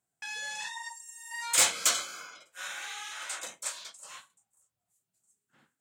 Metal Door Opening & Closing Horror Sound (2)
Metal Door Squeaking opening and closing pt.2
Horror, Close, Door, Gate, Opening, Creak, Open, Garage, Creaking, Creepy, Metal, Squeak, Closing, Squeaking